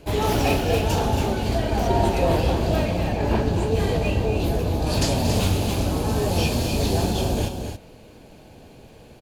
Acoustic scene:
crowded indoor